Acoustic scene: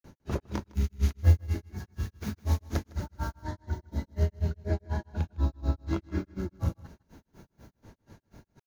car